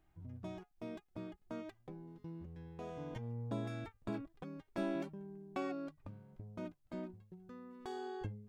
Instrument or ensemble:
acoustic guitar